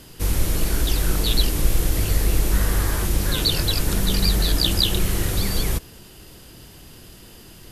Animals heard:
Erckel's Francolin, Eurasian Skylark